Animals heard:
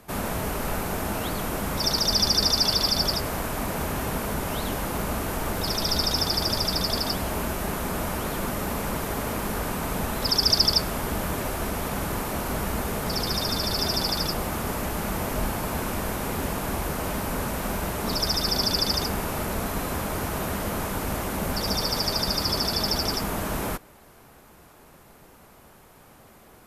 Cassin's Finch, Dark-eyed Junco